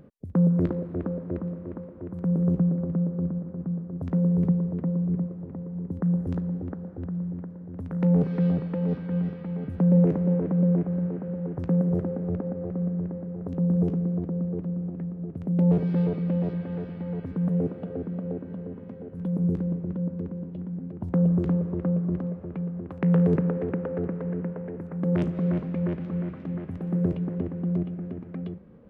Exploration of deep sounds
exploration of deep frequencies